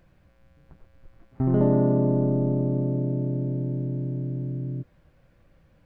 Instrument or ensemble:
electric guitar